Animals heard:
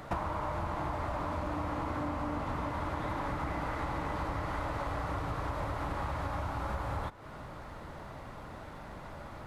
Eastern Towhee